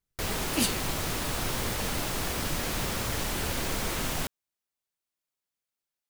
I accidentally sneezed while testing audio levels but it happened to be self-contained with the right volume for an isolated sound effect! Recorded on my new Blue Yeti Nano with noise reduction applied.
I wasn't really prepared when it happened so there might be some minor clicking/noise and I couldn't really remove it. Free for anyone to use and I'd love to know if anyone includes it in their projects!